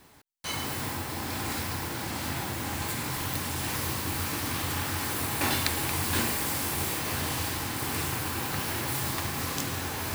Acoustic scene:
restaurant